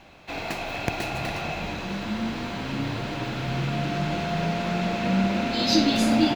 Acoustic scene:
subway